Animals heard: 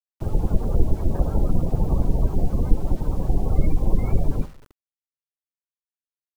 Blue-headed Vireo, Eastern Wood pewee, Red-eyed Vireo, Tufted Titmouse